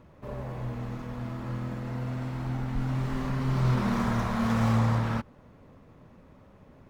Street noise recording with a shot gun mic